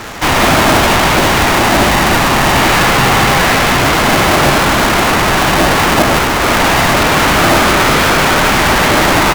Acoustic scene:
street